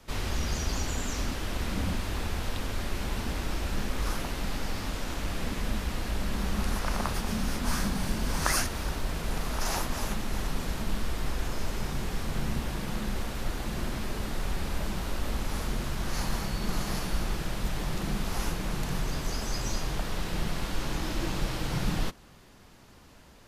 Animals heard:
American Redstart, Unknown